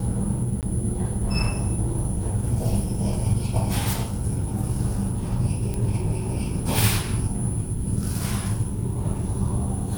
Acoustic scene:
elevator